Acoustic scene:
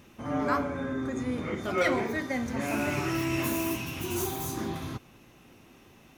cafe